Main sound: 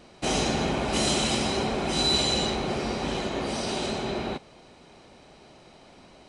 train